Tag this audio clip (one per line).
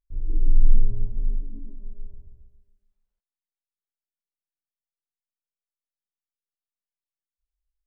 Sound
Space
Sci-Fi
Game-Creation
Door
Spaceship
Ambient
SciFi
Outer-Space
Effect